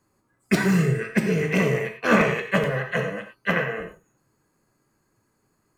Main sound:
throat clearing